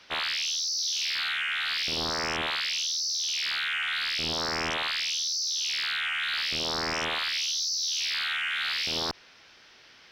quantum radio snap118
Experimental QM synthesis resulting sound.